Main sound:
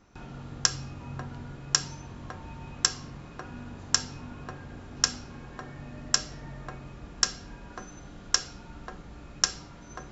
valve